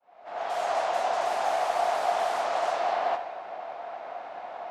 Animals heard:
Black-and-white Warbler